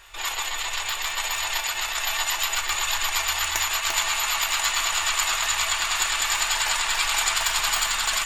Disc Aluminum, 3 in, On Glass Table Clip1
Spinning 3 inch diameter x 1/8 inch thick aluminum disc on a glass table. Recorded in mono with an Edirol R44 recorder and a Shure SM81 microphone.
table, glass, roll, metal